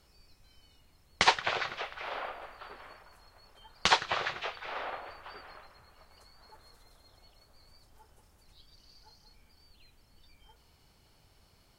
7 total gunshots from a distance with long echo trail. This was my neighbor shooting at his pond so there are ambient noises of bugs and birds in the background but the shots are nice and clear if you need them.